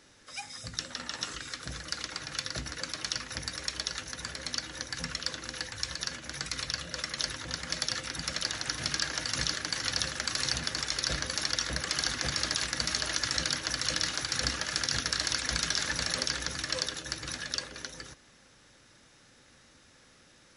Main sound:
sewing machine